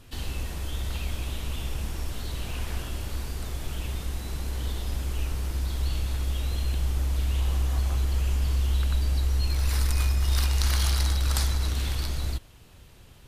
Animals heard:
Eastern Wood pewee, Red-eyed Vireo, Winter Wren